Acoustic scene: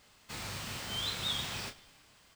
park